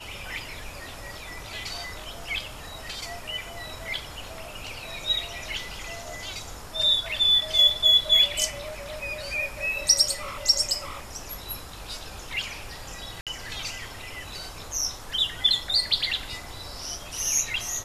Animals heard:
Sulphur-breasted Bushshrike